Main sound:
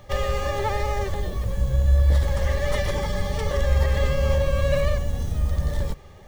mosquito